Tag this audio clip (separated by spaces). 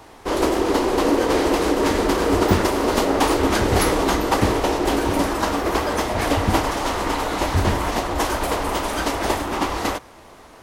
Ride Thailand Train Wheels